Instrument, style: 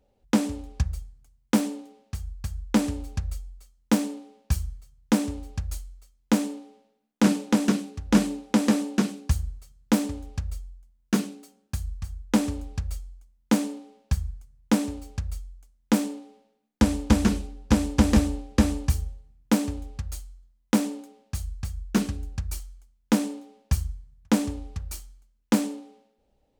drum kit, funk